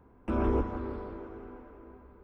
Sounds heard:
organ, keyboard (musical), musical instrument, music